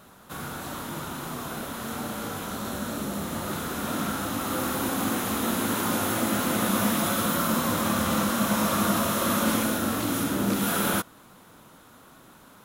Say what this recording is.
0188 Yeongdeungpo Market Blowlamp
Market. Blowlamp. People talking Korean.
20120215
blowlamp, field-recording, korea, seoul